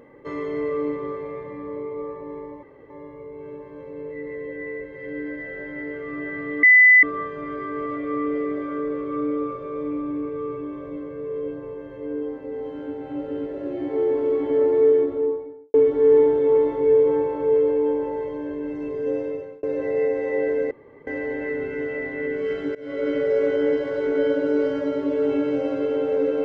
Mysterious Ambiance Music
Atmospheric mysterious ambiance track for many uses.
High quality - suitable for professional use.